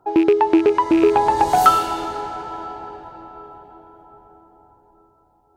Corporate Rise-and-Hit 05
Corporate Rise-and-Hit logo sound.
corporate, logo, rise-and-hit